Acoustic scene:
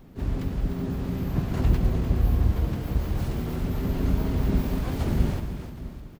bus